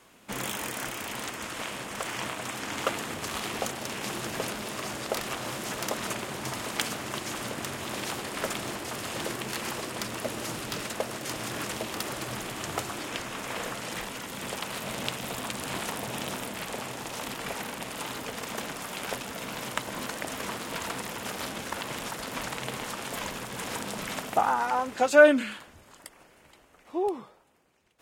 4 Bikes downwards
Original MS-recording of 4 bikes downhilling a road in the mountains.Converted to stereo
wheel, downhill, fieldrecording, bike